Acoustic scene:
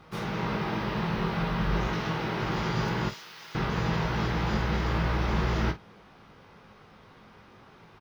elevator